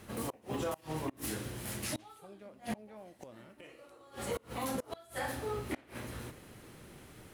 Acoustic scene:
crowded indoor